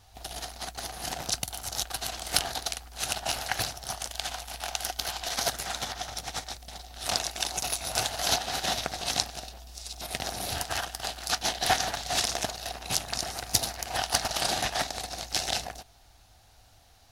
Stirring dry snack mix OR "gravel"
"Old woman stirring S'mores Goldfish snack in a kid's cup with a kiwi spoon."
Can be used to convey rolling or driving over gravel, stirring pebbles, digging rocks, or stirring a snack mix in a plastic cup.